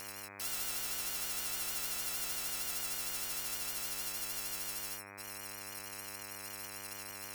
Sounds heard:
trumpet, brass instrument, musical instrument, music